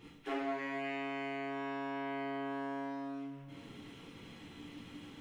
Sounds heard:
wind instrument and woodwind instrument, musical instrument, music